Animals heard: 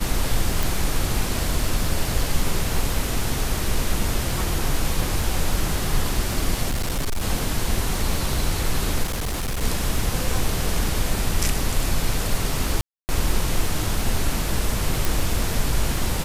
Yellow-rumped Warbler